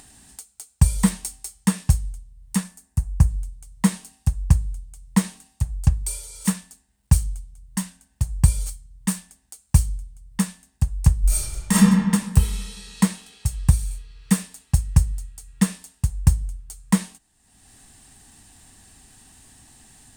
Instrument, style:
drum kit, rock